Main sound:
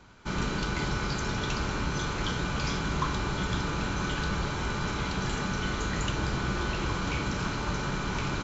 pump